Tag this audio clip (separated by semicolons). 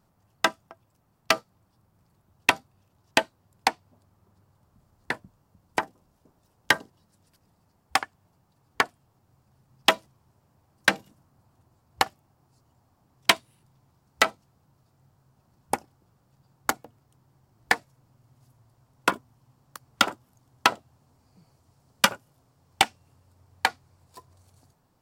hits; impact; stick; thud; wood